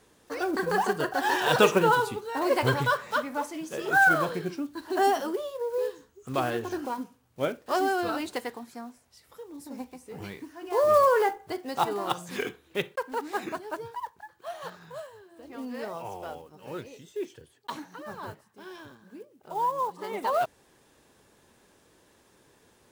Interior vocal (French) ambiences: garden party or reception for a non-specific celebration